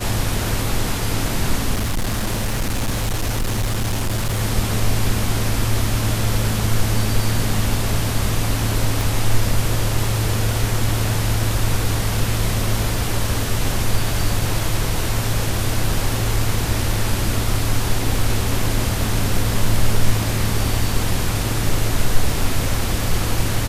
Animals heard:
Black-throated Green Warbler, Blackburnian Warbler